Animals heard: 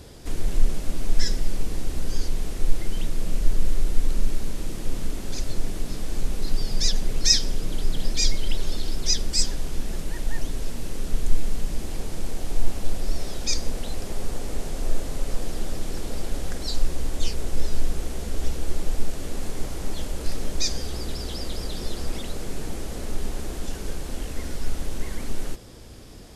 Chinese Hwamei, Hawaii Amakihi